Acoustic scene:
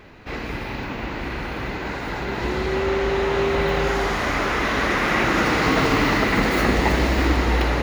residential area